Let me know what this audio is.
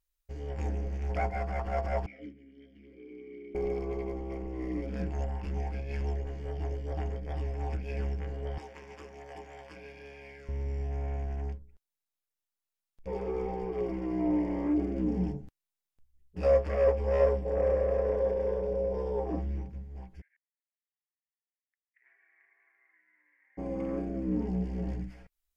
didg 4 sample
didgeridoo, australian, didjeridoo